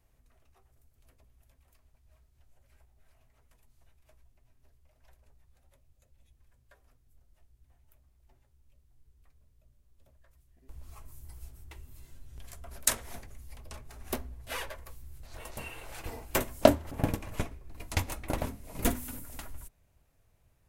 swopping hard drives in a dell OptiPlex 755. I have them mounted such that I simply need remove the one I want and swop it with the main one.